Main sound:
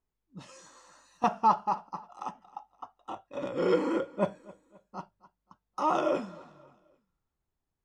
laughter